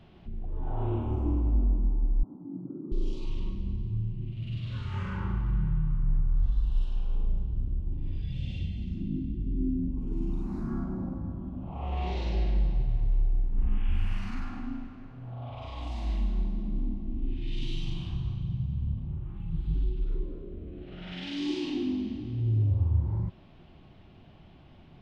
Sci-Fi Morph
This was one my various bass samples that I resampled in UVI Falcon. I used an interesting method where I had a very fast LFO just barely affecting the filter cutoff of a lowpass, and then I had a much slower LFO also on the cutoff moving it back and forth along with the tiny movements it was already doing. This created a really cool effect I had never made before, which seemed to go well with reverb and delay.